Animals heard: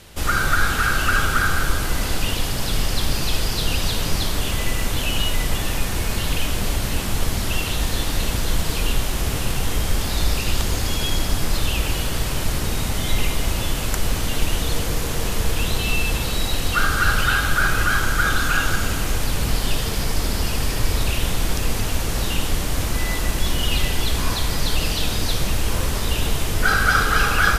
American Crow, Chipping Sparrow, Hermit Thrush, Ovenbird, Red-eyed Vireo